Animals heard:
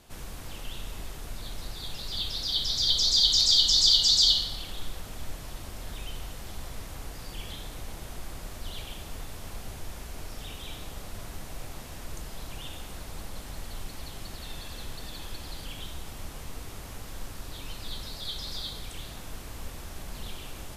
Blue Jay, Ovenbird, Red-eyed Vireo